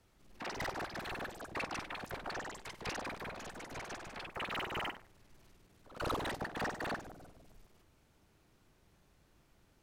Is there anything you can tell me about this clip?
alien voice 2
creepy, voice